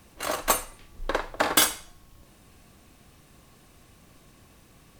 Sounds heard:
cutlery and silverware, domestic sounds and home sounds